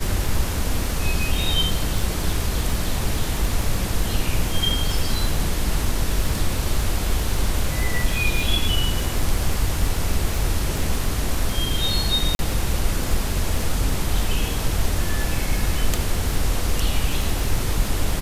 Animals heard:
Hermit Thrush, Ovenbird, Red-eyed Vireo